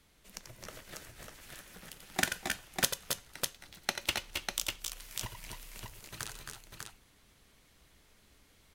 latex glove1.2
A recording of putting on a latex glove, as for a medical examination. Recorded using a condenser microphone, with normalizing with Audacity.
latex, medical, foley, glove, snap